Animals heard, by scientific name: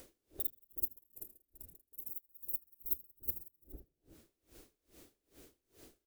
Sepiana sepium